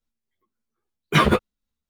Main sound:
cough